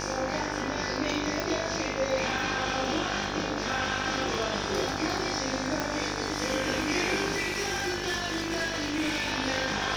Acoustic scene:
restaurant